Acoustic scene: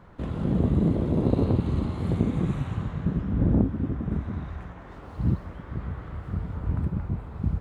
residential area